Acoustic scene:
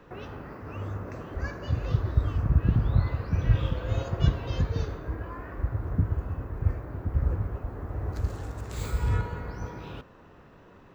park